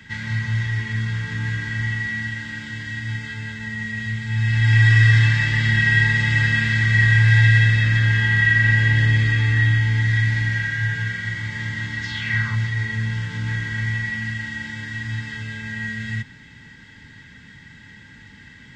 PsicoSphere NINA 1
it is a psicosphere sound designed by me, made by processing an audio recorded from blowing in a glass bottle. I think it came out an interesting result, specially if you want to create a dramatic atmosphere. Enjoy!
FX, abstract, effect, psico, sound-design, soundFX, sounddesign, soundeffect, texture